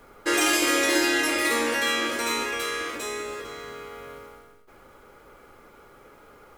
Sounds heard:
harp, musical instrument, music